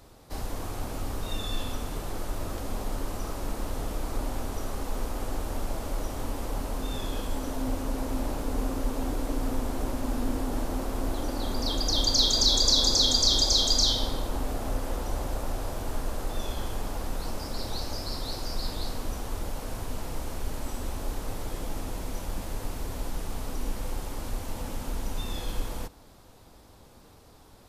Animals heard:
Blue Jay, Common Yellowthroat, Ovenbird